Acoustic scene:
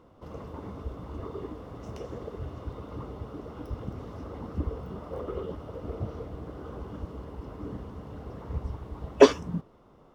subway